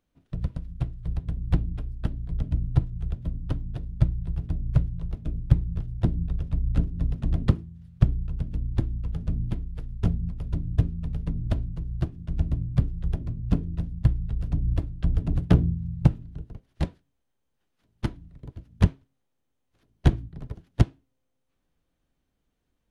For this I mixed a low (-12 semitones) and a normal (unedited) version of the 17 inch drum. Playing a beat at 120 bpm. No reverb. 1 rhythm by hand, 1 with fingers and hand, and one with mallet.
Recorded with a SM58 in a sound-treated room.